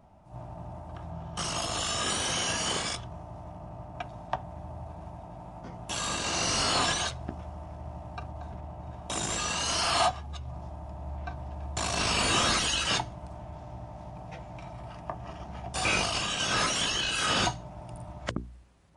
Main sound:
power saw